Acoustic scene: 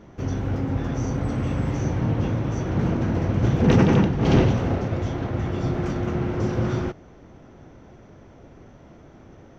bus